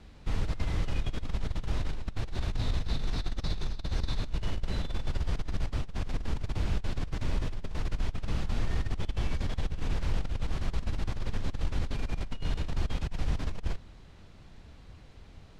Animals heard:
Hermit Thrush, Ovenbird